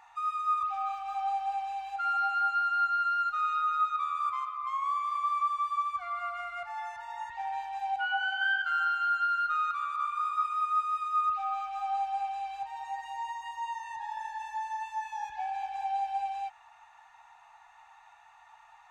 An artificial dizi flute melody made in Logic Pro X. I took inspiration from a piece from an old lost anime with no released soundtrack, as far as I know, and tried to replicate it with some variations, I think I did a pretty good job. 90 bpm.